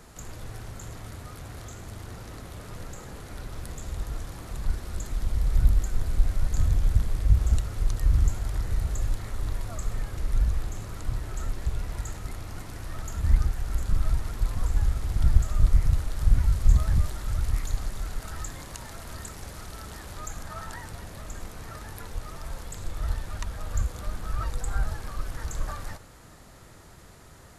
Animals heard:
Canada Goose, Northern Cardinal